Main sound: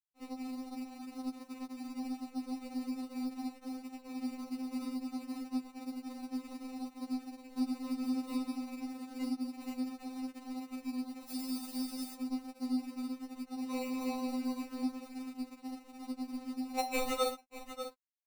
mosquito